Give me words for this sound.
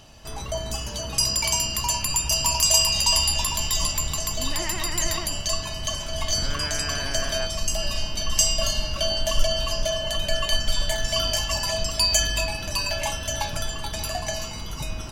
Flock of Sheep -Nov. 2011- Recorded with Zoom H2
bellbleat, countryside, environmental-sounds, Farm, field-recording, Flock, Lamb, Sheep, Switzerland